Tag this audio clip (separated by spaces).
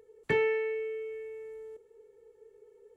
A La Piano